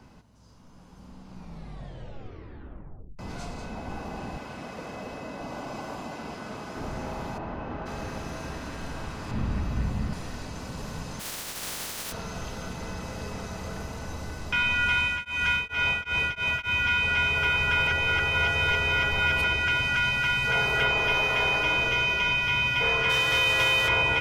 short train close
Short passenger train approaches & passes @ close distance. Recorded w/ internals, in XY, on a Sony D-50.
field-recording, industry, train, whistle